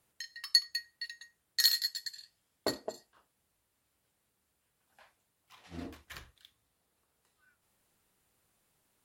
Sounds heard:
cutlery dishes, window open close